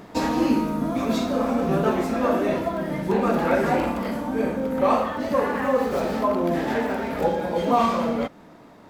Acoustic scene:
cafe